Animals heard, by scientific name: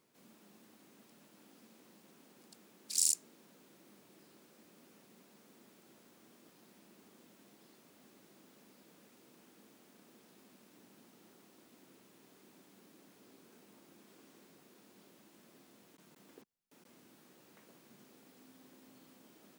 Chorthippus brunneus